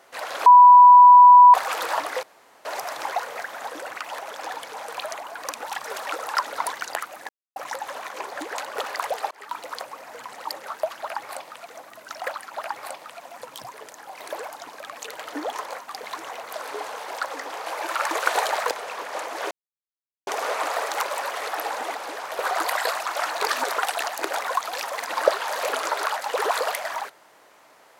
A stereo field-recording of gently lapping waves on a mixed sand / stone seashore. Zoom H2 front on-board mics.